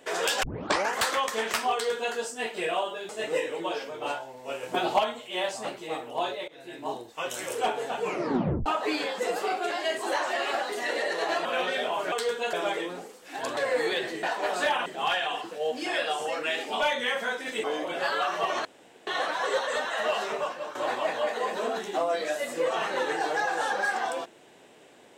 Recording from a phase of a birthday party where no one listen, only talking..